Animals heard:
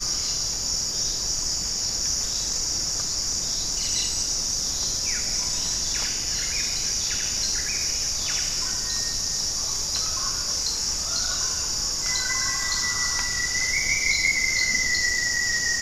Buff-breasted Wren, Cinereous Tinamou, Cobalt-winged Parakeet, Mealy Parrot, Rufous-fronted Antthrush